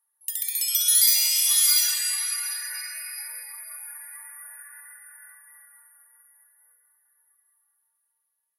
Magic wand sound made for theatre. Used Cubase and Reason.
fairy, Magic, tale, wand, synth